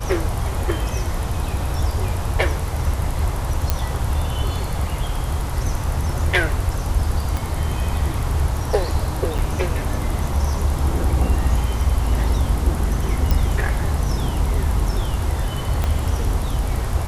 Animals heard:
Eastern Kingbird, Northern Cardinal